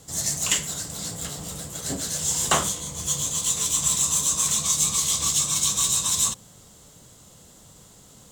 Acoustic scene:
restroom